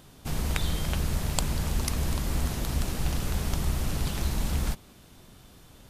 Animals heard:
Blue-headed Vireo